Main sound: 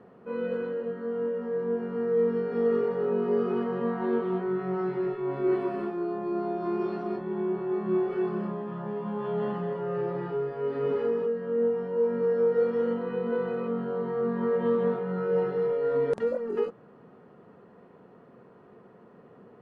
piano